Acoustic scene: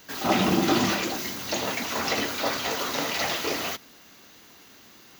kitchen